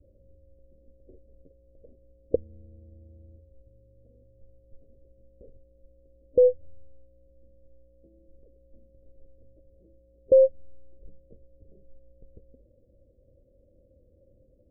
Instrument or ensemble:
electric guitar